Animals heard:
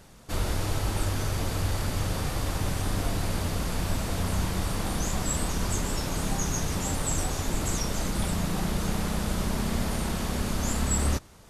Chestnut-capped Brushfinch